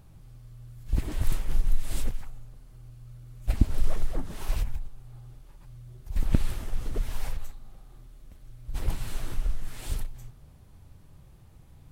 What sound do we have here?
Pull something out of pocket
Sound of something pulled out of a pocket or bag.
pocket, stuff, tug